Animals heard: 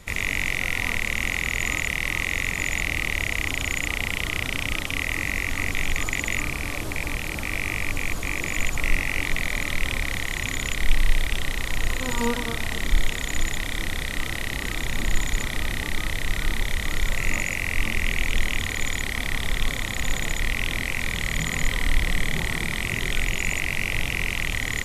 Garganey